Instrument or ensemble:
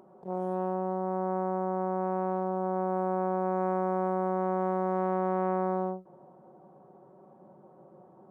trombone